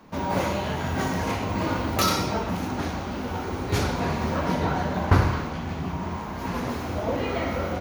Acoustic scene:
crowded indoor